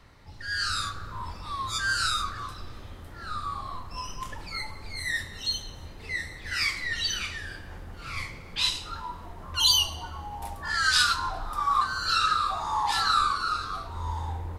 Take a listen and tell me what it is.
Australian Magpies morning song, as well as other birds.
Recorded on Zoom H1